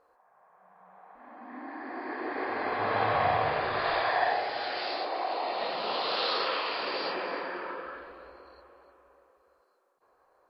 Untintelligible ghostly voices.